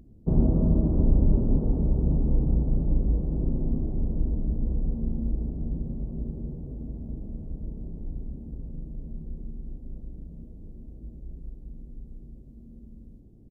Alien Planet 2
lo-fi, planet, fx, alien, abstract, future, sounddesign, sound-design, organic, soundeffect, sfx, strange, sci-fi